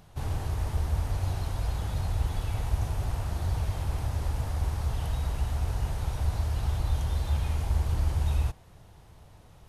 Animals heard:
Red-eyed Vireo, Veery